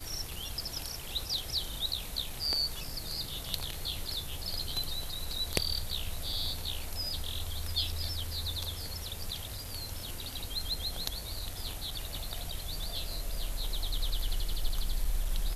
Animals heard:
Eurasian Skylark